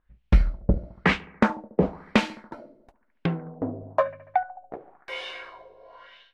Po-33 Drum kit Natural Drums
(The Po-33 splits one sound file into a kit of 16 sounds. Hence why a sample pack like this is appreciated)
This one on the themes of an acoustic drum kit
By SoneProject :
Processing was done to set the sound in Mono, Hats overlayed on kicks/snares to save on the sampler's polyphony, Kick overlayed, trimmed a bit, normalized.
Hope you enjoy :)
drum, kit, Operator, percussion, po33, Po-33, Pocket, samplepack, Teenage-engineering